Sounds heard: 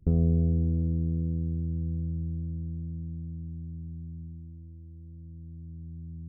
bass guitar, guitar, plucked string instrument, musical instrument, music